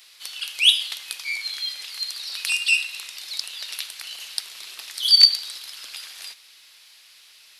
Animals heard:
Iiwi